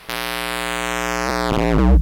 A distorted kick-drum/bass sound created from mic-noise. Filtered out high-end noise. Slight reverb added. Distortion.
kick-drum, drum, mic-noise, bass-drum, effect, bass, kick